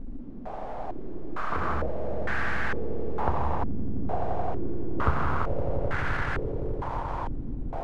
Dropping Compost Bag on Floor
Recording of me dropping a compost bag on the floor.
Low Thud.
Recorded with a Zoom H4N Pro field recorder.
Corrective Eq performed.
This could be used for the action the sound suggests. I also used it (with high end removed), to represent someone dying and falling on the floor.
drop, heavy-thud, hit, compost, dying, bag, thud, low-thud, impact, fall, dropping, body-fall, floor, death, heavy, compost-bag, body